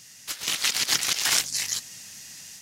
delphis FOLIE 3
Selfmade record sounds @ Home and edit with WaveLab6
crisp, crunch, fx, paper